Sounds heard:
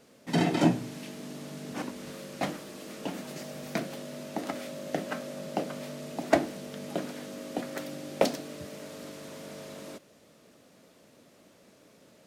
cutlery dishes, footsteps